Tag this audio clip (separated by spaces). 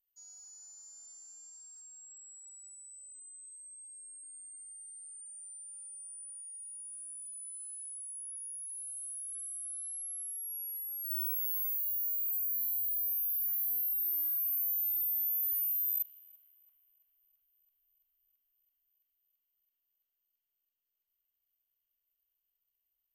sample production music shot synth single short piano Smooth electronica one effect effects